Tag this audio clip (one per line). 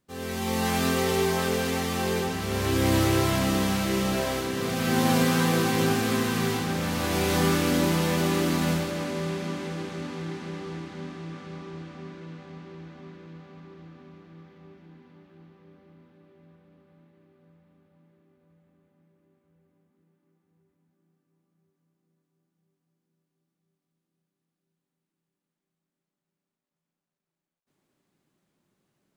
atmospheres
chords